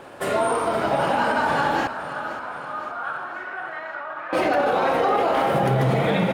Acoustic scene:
crowded indoor